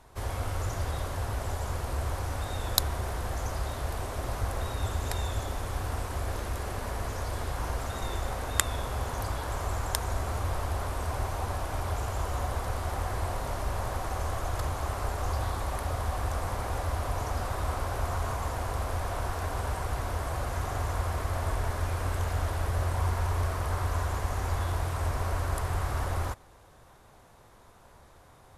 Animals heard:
Black-capped Chickadee, Blue Jay